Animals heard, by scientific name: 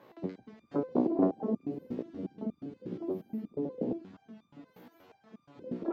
Ephippiger ephippiger